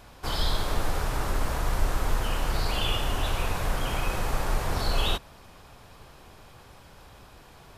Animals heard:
Red-eyed Vireo, Scarlet Tanager